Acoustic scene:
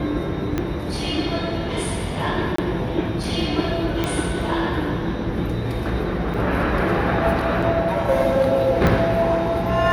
subway station